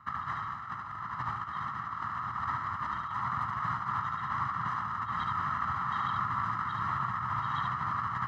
recording of a australian backyard with birds chirping in the rain.